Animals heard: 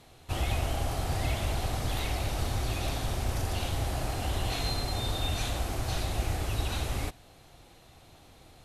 Black-capped Chickadee, Red-eyed Vireo